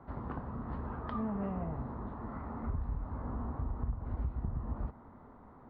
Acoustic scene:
park